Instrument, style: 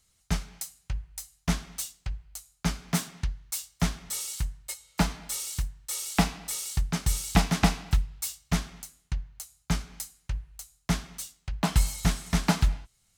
drum kit, rock